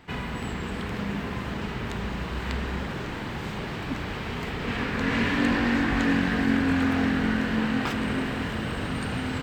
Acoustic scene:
street